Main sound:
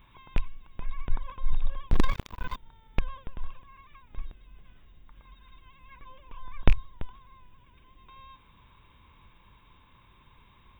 mosquito